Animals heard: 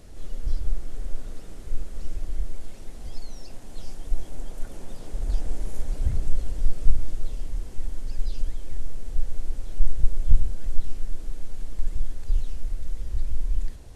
Hawaii Amakihi